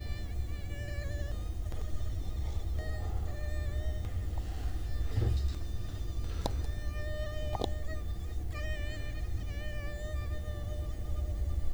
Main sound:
mosquito